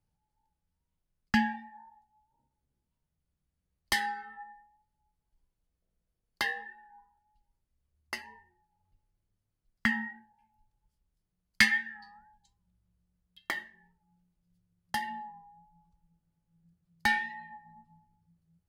Hitting water-filled metal lid (cooking top)
By accident I hit the lid of a cooking pot while washing-up the dishes. I held it upside down and the water moved as my hands did. It caused nice pitch-shifting effects. Could be great for sound design works.